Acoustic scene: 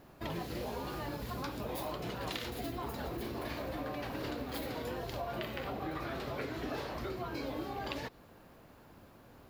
restaurant